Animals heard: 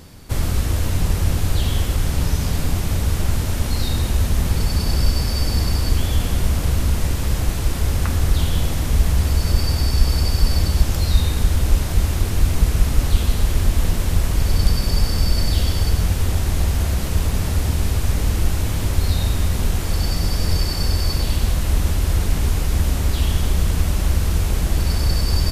Blue-headed Vireo, Dark-eyed Junco